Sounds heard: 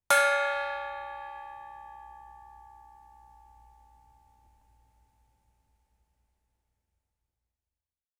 gong, percussion, musical instrument, music